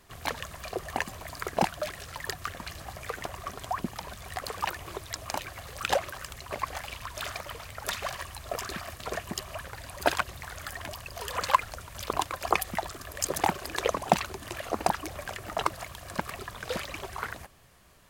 waves splashing softly, some insect buzzs and bird calls. High-pass filtered. Recorded at Ensenada de la Paz, Baja California Sur, Mexico, with two Shure WL183, Fel preamp, and Olympus LS10 recorder
ambiance, field-recording, mexico, nature, splash, water